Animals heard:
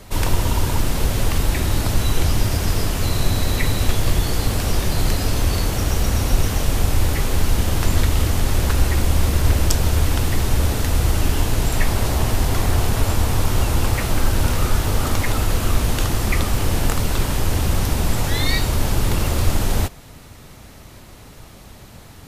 American Crow, Hermit Thrush, Pileated Woodpecker, Winter Wren